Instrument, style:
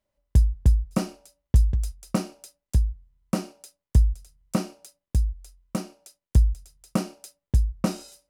drum kit, rock